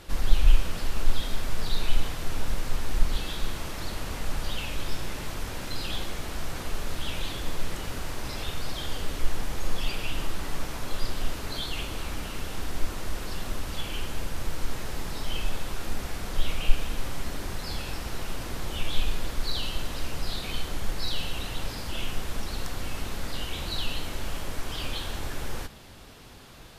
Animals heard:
Blue-headed Vireo, Red-eyed Vireo